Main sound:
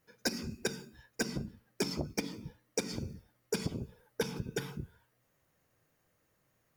cough